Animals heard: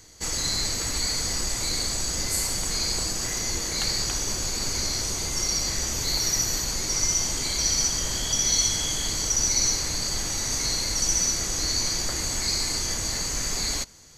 Little Tinamou, unidentified bird